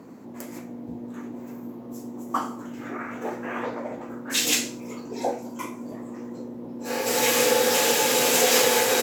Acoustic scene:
restroom